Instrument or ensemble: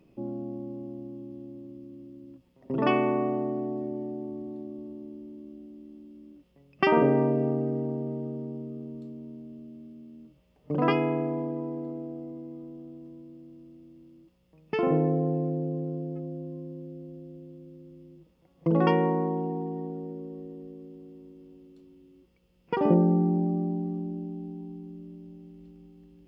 electric guitar